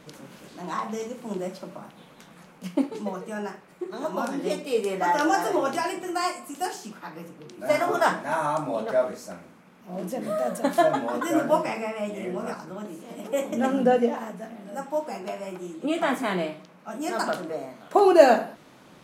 Sounds of Sunday afternoon Mahjong played by the local residents of a village near Shang Yu, Zhejiang Province, People's Republic of China. Money was definitely changing hands as the game progressed.
Sony PCM-D50